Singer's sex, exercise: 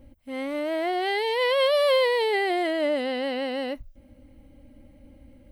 female, scales